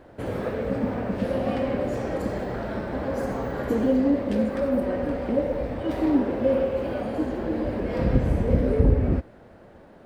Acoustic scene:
crowded indoor